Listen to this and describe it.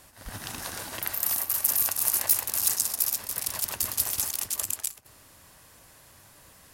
Pouring nuts into glass bowl.